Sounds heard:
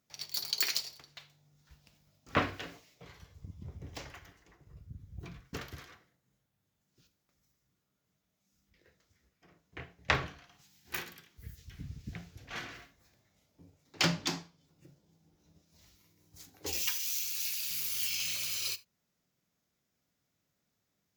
door open close, keychain, running water, wardrobe drawer open close